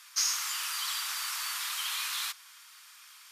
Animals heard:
Black-throated Blue Warbler, Blackburnian Warbler, Ovenbird, Red-eyed Vireo, Yellow-rumped Warbler